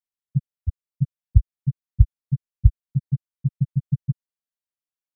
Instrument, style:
drum kit, rock